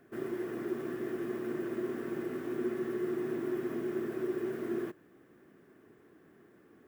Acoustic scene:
subway